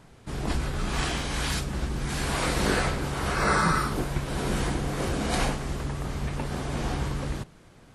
Moving while I sleep. I didn't switch off my Olympus WS-100 so it was recorded.
household, breath, bed, field-recording, human, noise, body, lofi, nature